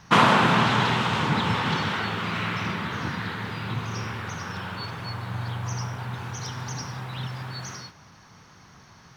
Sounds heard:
car passing by, traffic noise and roadway noise, car, motor vehicle (road), vehicle